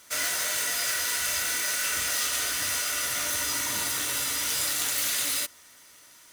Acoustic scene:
restroom